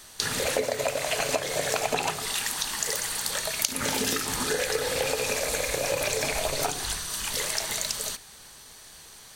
Washing Face in Bathroom Sink Stereo
This is the sound of pre bed-time facewashing. The water was aimed down the plug-hole and you can hear this when the person moves their hands out of the stream. This is a stereo recording.
washing-face, field-recording, bathroom-sink, water